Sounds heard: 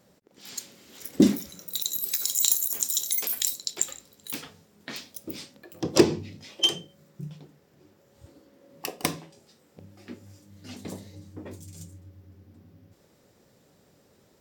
door open close, footsteps, keychain, light switch